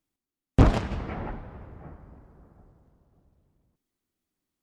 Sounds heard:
boom, explosion